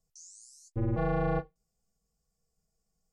Synthesized version of drone activation sound from Oblivion (2013) movie.
Synth: U-HE Zebra
Processing: None
blip, communication, drone, oblivion, signal, ui